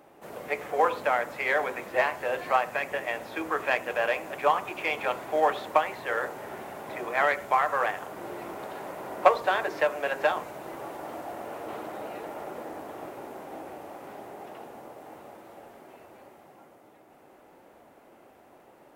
Call to Post
Recorded prior to the 7th race at Suffolk Downs, East Boston, MA on 9.22.12
Yamaha P51 on to Sony TCM-200DV Cassette Tape
Race, Field-Recording, Trumpet, Call-to-post, Horse